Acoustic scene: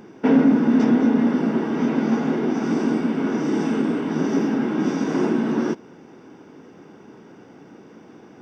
subway